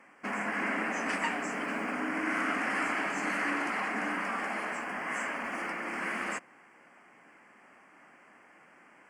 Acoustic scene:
bus